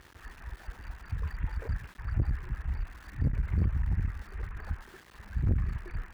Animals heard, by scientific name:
Gryllus campestris